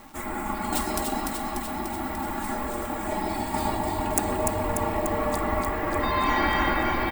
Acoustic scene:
elevator